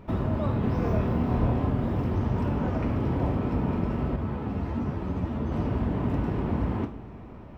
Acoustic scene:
park